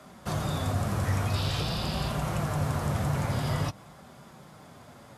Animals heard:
Red-winged Blackbird